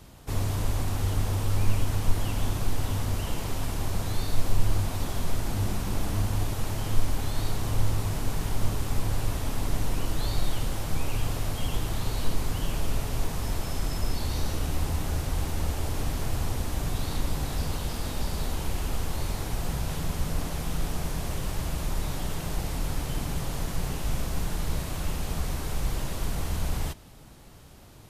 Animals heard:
Black-throated Green Warbler, Hermit Thrush, Ovenbird, Scarlet Tanager